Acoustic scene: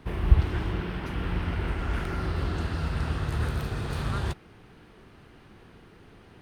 street